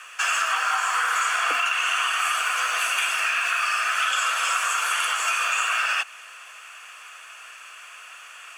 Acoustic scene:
subway station